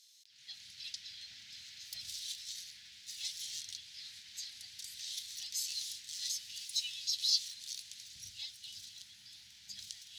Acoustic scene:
car